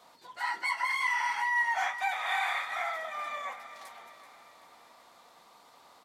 chickens in coop
chickens, clucking, coop